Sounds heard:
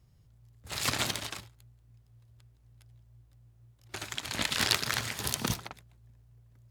crumpling and crinkling